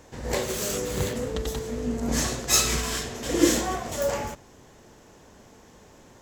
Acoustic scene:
crowded indoor